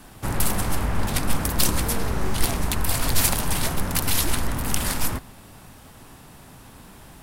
Walking through City Forest, Valdivia South of Chile
Walking through a small forest like park in Isla Teja, the city of Valdivia and south of Chile. Mostly steps in the autumn leaves, there are some cars passing heavily in the beginning (that might be present in the rest of the walk as well)
For the nature nerds:
I believe this small park in the middle of the city does not qualify as a Valdivian temperate rain forest ecosystem, it's name is "Parque Santa Inés" and it's next to Isla Teja's main avenue "Los Robles".